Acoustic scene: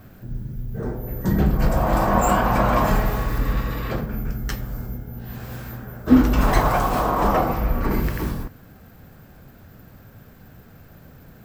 elevator